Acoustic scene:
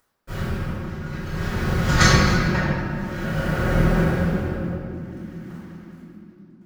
car